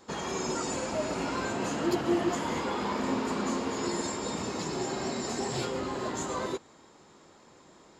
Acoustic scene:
street